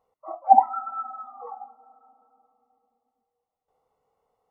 A coyote outside my house in Tucson, Arizona, with noise reduction and reverb applied. Recorded using my computer's internal microphone. There are a couple artifacts from the noise reduction in this one.
animals, arizona, coyote, desert, field-recording, howl, night